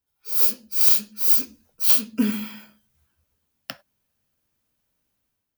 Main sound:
sniff